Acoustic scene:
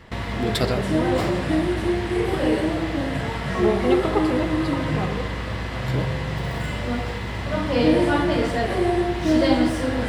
cafe